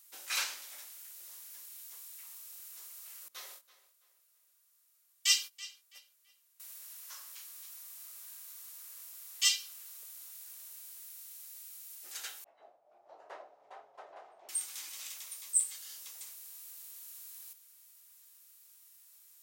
The sound of being inside of the elevator and getting off.
ding-noise, inside, up